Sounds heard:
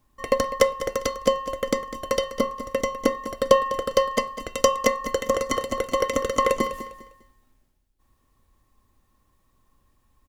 dishes and pots and pans, domestic sounds and home sounds